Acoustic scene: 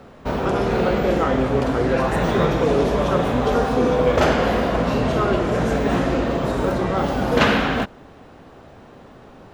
crowded indoor